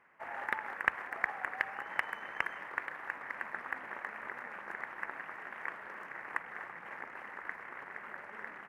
applauses theatre woo woohoo hooligan
Different applauses for different movies and conferences
applause, hooligan, theatre, woo, woohoo